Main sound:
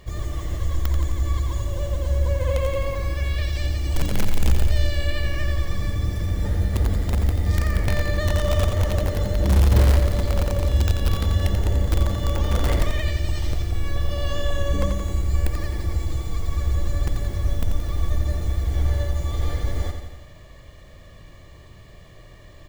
mosquito